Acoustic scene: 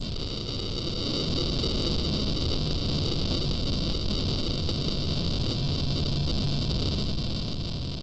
restroom